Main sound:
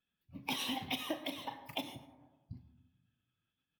cough